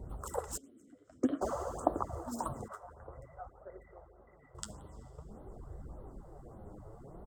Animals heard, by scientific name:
Oecanthus fultoni